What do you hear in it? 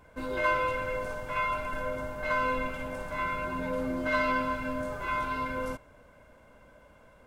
Son d'une cloche d'église dans une ville française (Strasbourg). Son enregistré avec un ZOOM H4NSP et une bonnette Rycote Mini Wind Screen.
Sound of a church bell in a french city (Strasbourg). Sound recorded with a ZOOM H4NSP and a Rycote Mini Wind Screen.